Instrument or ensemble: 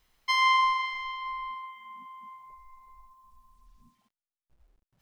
harpsichord